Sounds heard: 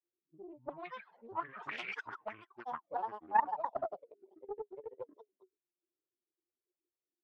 laughter, human voice